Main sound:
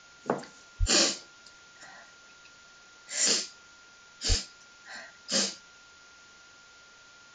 sniff